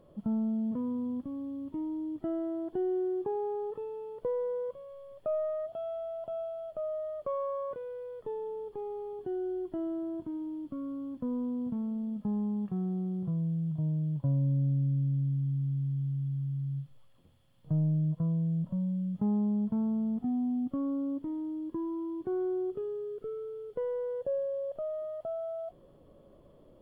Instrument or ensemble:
electric guitar